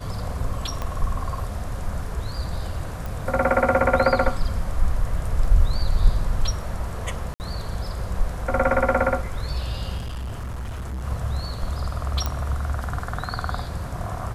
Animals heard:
Eastern Phoebe, Red-winged Blackbird, unidentified bird